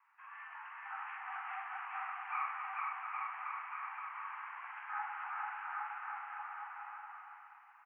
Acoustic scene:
residential area